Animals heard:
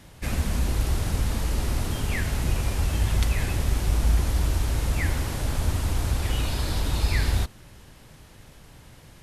Common Yellowthroat, Veery